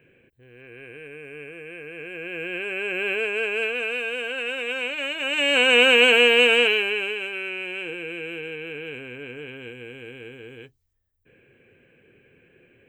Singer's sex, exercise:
male, scales